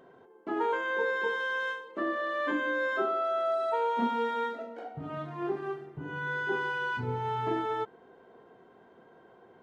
Comedy Music Theme
Short comedy show theme music.
Trivia: Originally composed for a New Zealand sitcom that was never produced around 2011.
string, short, comedy, theme, tv, fun, music, funny, flute, song, sitcom, show, humor, comedic